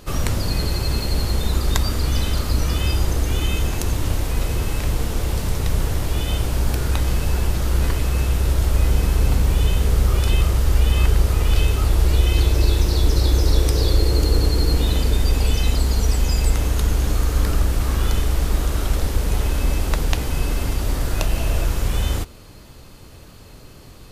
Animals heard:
American Crow, Black-and-white Warbler, Ovenbird, Red-breasted Nuthatch, Winter Wren